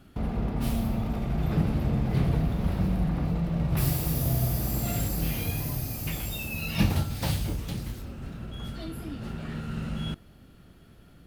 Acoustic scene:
bus